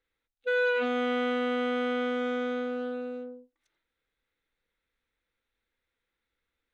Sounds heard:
wind instrument and woodwind instrument, musical instrument, music